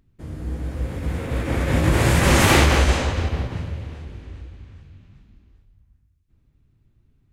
Shock Cluster Hit (120 BPM)
Cinematic Shock Cluster Hit
Cluster, Effect, Hit, Movie